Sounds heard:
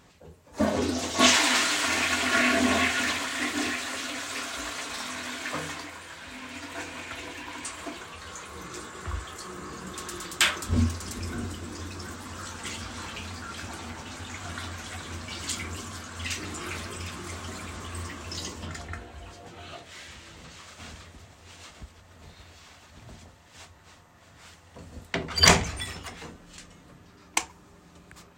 door open close, light switch, running water, toilet flushing